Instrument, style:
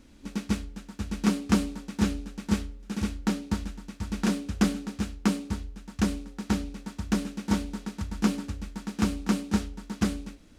drum kit, jazz